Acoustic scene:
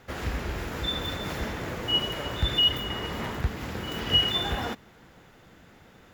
subway station